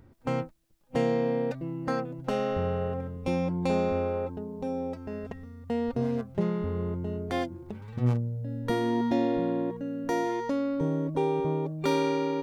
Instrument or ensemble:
acoustic guitar